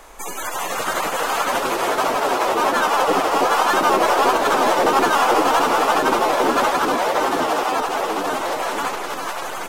SYnth NoisesAI
A small collection of SYnthetic sounds of varying frequencies. Created with amSynth and several Ladspa, LV2 filters.
Hope you enjoy the sounds. I've tried to reduce the file sizes due to the low bandwidth of the server. I hope the quality doesn't diminish too much. Didn't seem too!
Anyhoo... Enjoy!